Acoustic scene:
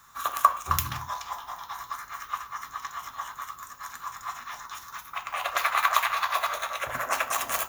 restroom